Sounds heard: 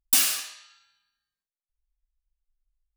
hi-hat, cymbal, percussion, musical instrument, music